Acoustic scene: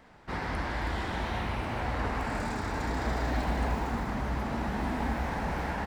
street